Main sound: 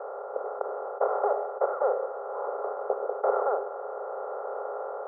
cough